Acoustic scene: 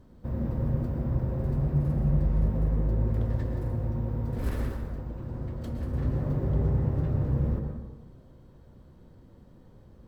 bus